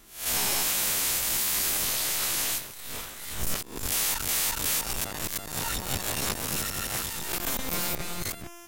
created by importing raw data into sony sound forge and then re-exporting as an audio file.
clicks, glitches, data, raw, harsh